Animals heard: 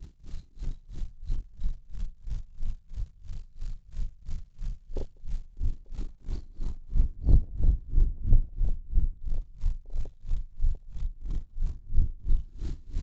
Eurasian Skylark, Hawaii Amakihi, Red-billed Leiothrix